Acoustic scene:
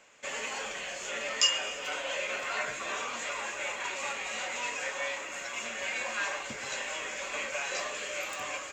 crowded indoor